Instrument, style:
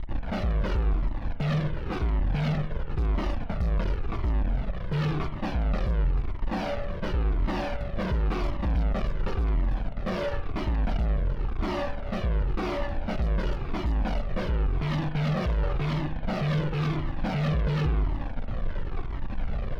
drum kit, hiphop